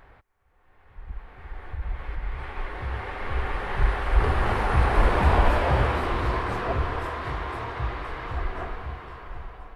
Tuning car bass techno A84
a car with loud music inside, the windows of the car are closed.
it's very short but intense.